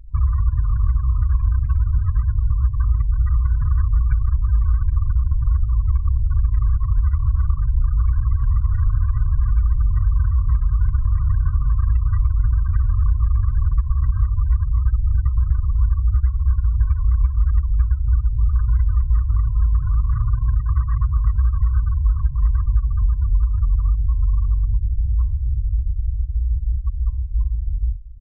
Freight Train Slow4 - Mixdown
real trains passing by. Zoom H6n onboard XY stereo mics, MKE600, AT2020 combined in stereo mixdown. Used FFT EQ to really bring out rumble.